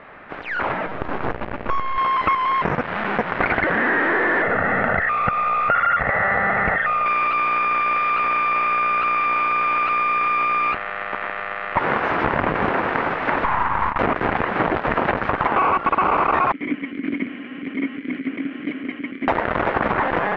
iPad startup and idle
recorded with induction coil
induction-coil, mic, emf